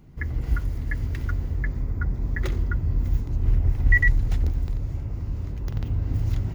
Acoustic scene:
car